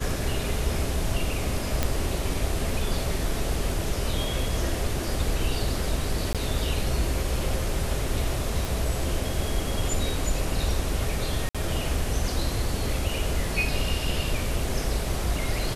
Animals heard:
Gray Catbird, Red-winged Blackbird, Song Sparrow